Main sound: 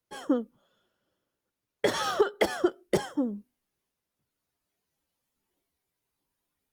cough